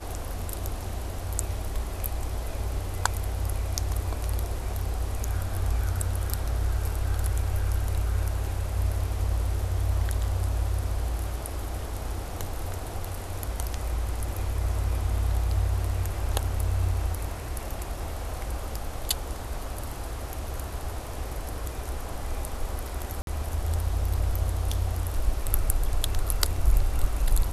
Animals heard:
American Crow